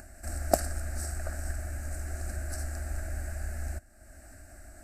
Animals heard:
Ovenbird